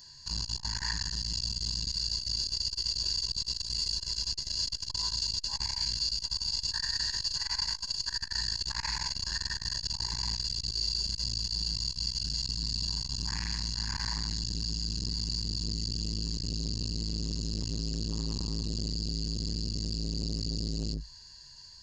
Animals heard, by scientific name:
Boana albopunctata